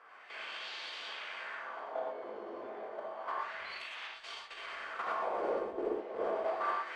industrial sound design